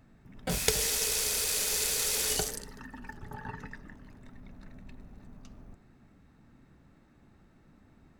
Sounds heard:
sink (filling or washing), water tap and faucet, domestic sounds and home sounds